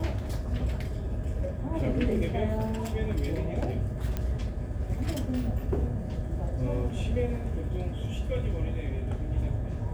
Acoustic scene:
crowded indoor